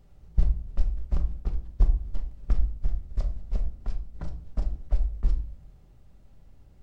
footsteps on a stone/concrete floor. It can also be looped.